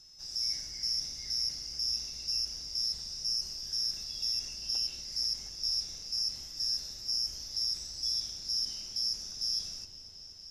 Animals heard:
Buff-throated Woodcreeper, Dusky-throated Antshrike, Gray Antbird, Ringed Antpipit